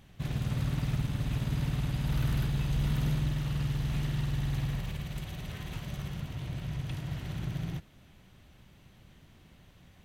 LS 34218 PH Tricycle
Ride a tricycle in the small streets of Manila, Philippines. (binaural, please use headset for 3D effect)
I made this recording while riding a tricycle for a short trip in the smalls streets of Manila, Philippines.
A tricycle is a cheap transportation usually used by many Filipino people for short trips. It consists in a small motorbike with a side-car.
Here, you’re in the side-car. You can hear the engine of the tricycle, and sounds coming from the surrounding.
Recorded in January 2019 with an Olympus LS-3 and Soundman OKM I binaural microphones (version 2018).
Fade in/out and high pass filter at 80Hz -6dB/oct applied in Audacity.
accelerate, accelerating, acceleration, ambience, atmosphere, binaural, city, engine, field-recording, Manila, motorcycle, Philippines, ride, soundscape, street, town, travel, tricycle, trip, vehicles